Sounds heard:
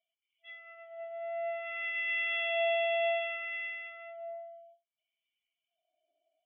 wind instrument and woodwind instrument, musical instrument, music